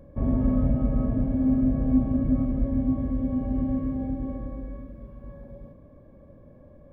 nightmare drone
Ancient 2010 guitar recording and mangling utilising my trusty Line 6 POD X3, different takes with different effects mixed into a terrifying sound design composition.
dark, terror, spooky, creepy, ominous, monstrous, eldritch, horror, fear, mysterious, terrifying, suspense